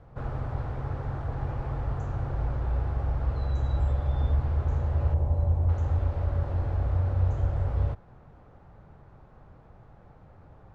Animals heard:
Black-capped Chickadee, Northern Cardinal